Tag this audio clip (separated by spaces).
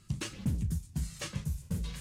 fun funk live